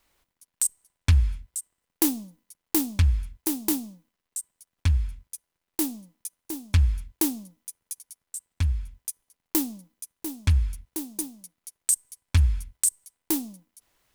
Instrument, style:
drum kit, reggae